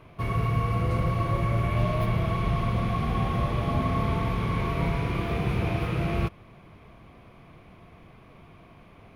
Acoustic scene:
subway